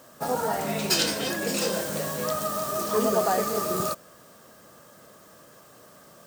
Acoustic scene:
restaurant